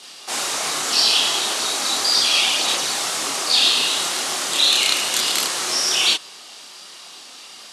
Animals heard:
Red-eyed Vireo